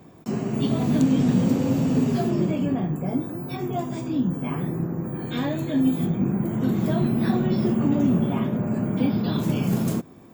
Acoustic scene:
bus